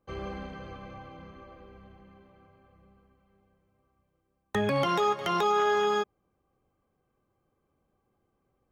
Hockey fanfare 2e
A crowd energizer that is played in down times during hockey, baseball and other sports. Recorded over the semitones in 1 octave. This one is played by a third drawbar organ.
baseball, engage, hockey, socker, sports, teaser